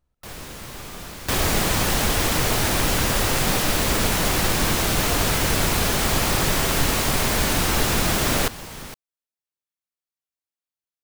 This sound is when someone goes in the bathroom and closes the door.
CS12, upf